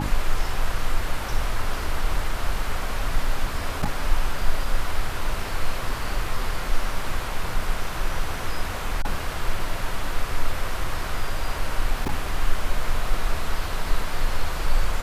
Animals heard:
Black-throated Green Warbler, Blackburnian Warbler, Ovenbird